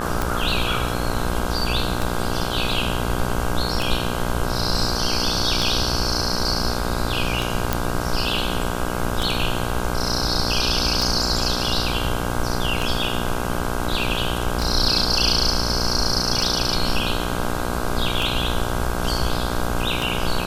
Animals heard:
American Crow, Chimney Swift, Chipping Sparrow, Eastern Wood pewee, Red-eyed Vireo